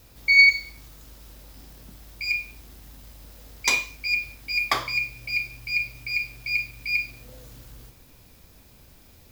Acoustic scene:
kitchen